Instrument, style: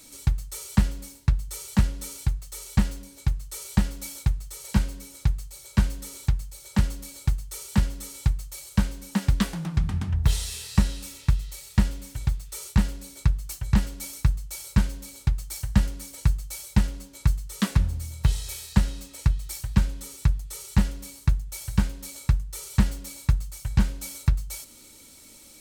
drum kit, dance